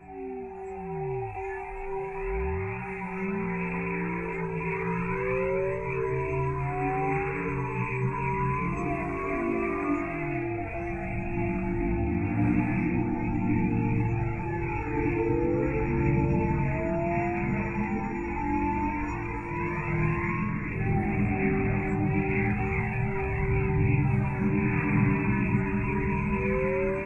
Stereo Ambiance Wave
Alien, Ambient, Audio, Background, Dub, Dubstep, Effect, Electronic, Funny, Noise, sci-fi, Sound, Spooky, Strange, Synth, Weird